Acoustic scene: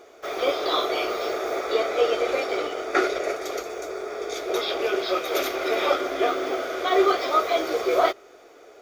bus